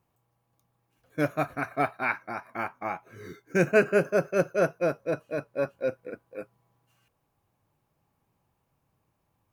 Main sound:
laughter